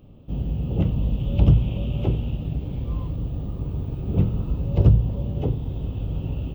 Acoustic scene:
car